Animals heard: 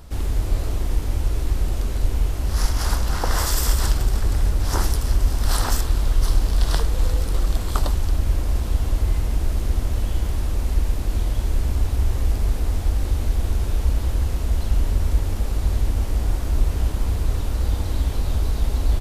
Ovenbird, Red-eyed Vireo